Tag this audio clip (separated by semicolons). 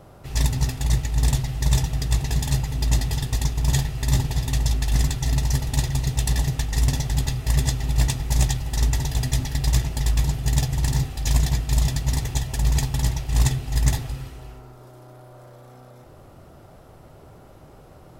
start; motor; engine; v8